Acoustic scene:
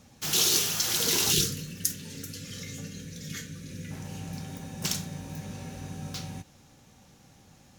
restroom